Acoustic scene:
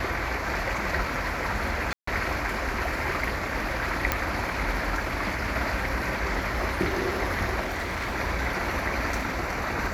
park